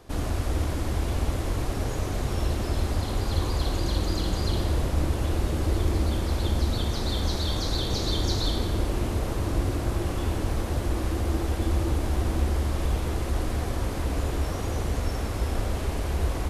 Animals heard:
Ovenbird